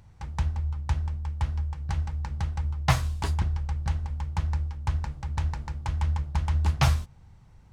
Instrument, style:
drum kit, jazz